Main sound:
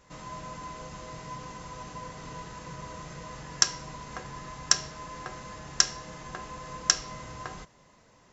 valve